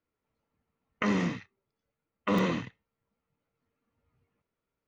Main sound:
throat clearing